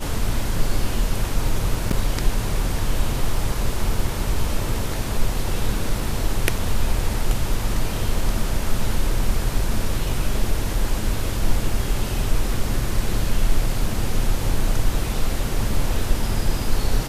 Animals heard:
Black-throated Green Warbler, Red-eyed Vireo